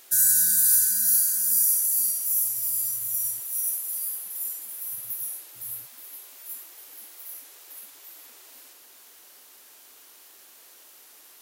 Zildjian Transitional Stamp Sizzle Ride Cymbal Hit
Sampled off of a rare transitional stamp Zildjian sizzle cymbal with 6 rivets.